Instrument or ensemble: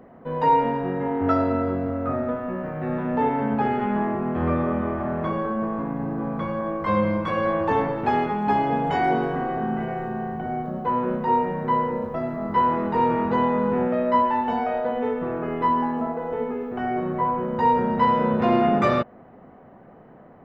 solo piano